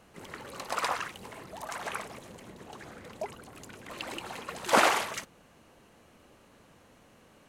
20090826.lake.waves.02
Small waves splash (less softly) in a front-glacier lake (with an impossible name, but see Geotag) in South East Iceland. Shure WL183, FEL preamp, Edirol R09 recorder
waves, water, nature, iceland, field-recording, lake